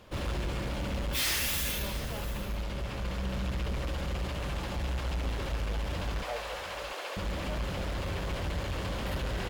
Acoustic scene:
street